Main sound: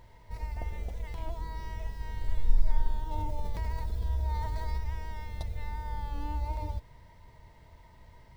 mosquito